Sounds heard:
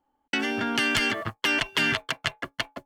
electric guitar, guitar, plucked string instrument, musical instrument, music